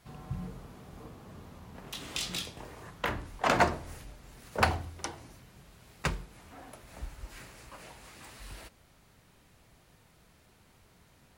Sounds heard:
footsteps, phone ringing, window open close